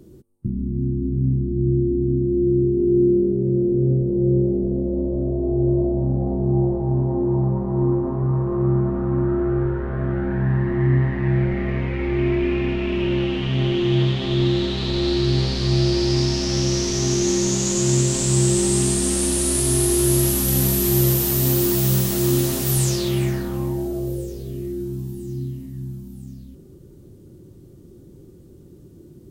White wave
Made on a Waldorf Q rack.
ascending, drone, synthesizer, whitenoise